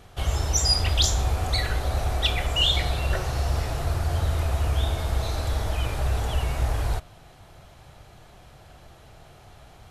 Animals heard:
Gray Catbird